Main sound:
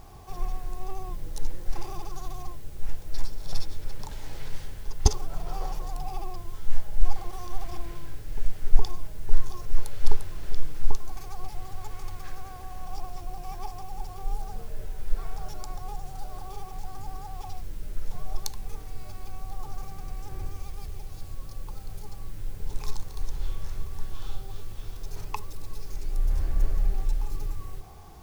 mosquito